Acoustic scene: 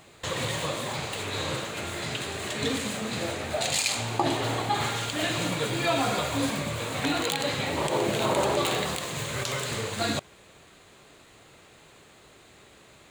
restaurant